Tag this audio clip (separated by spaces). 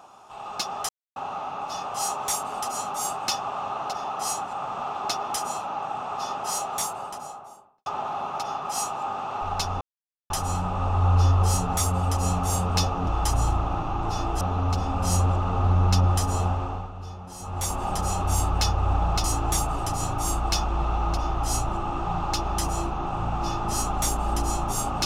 MEDIEVAL CHOIR WAR